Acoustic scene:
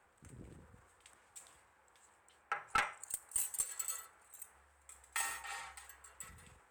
kitchen